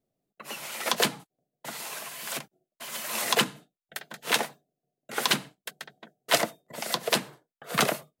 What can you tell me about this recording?
PS3 Disc Tray
Recoring of opening and closing playstation 3 disc tray
recording, Playstation, drums, zoom, Tray, sony, PS3, Disc, h5, opening, closing